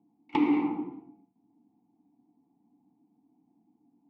Appliance-Clothes Dryer-Door-Slammed Shut-01
The sound of a clothes dryer door being slammed shut.